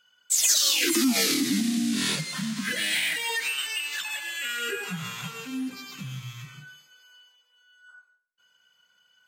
Warped Downlifter
A Downlifter that you can use in any of your songs
Dance, Dubstep